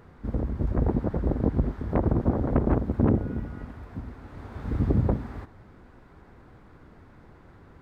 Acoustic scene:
street